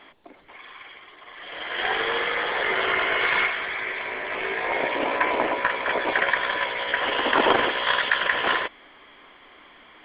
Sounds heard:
engine